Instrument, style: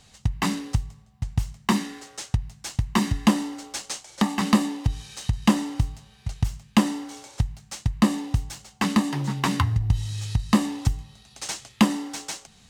drum kit, rock